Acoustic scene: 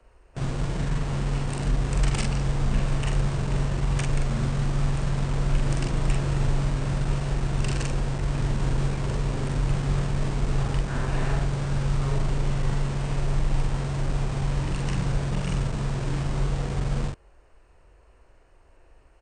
residential area